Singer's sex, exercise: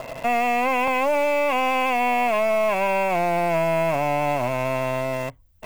male, scales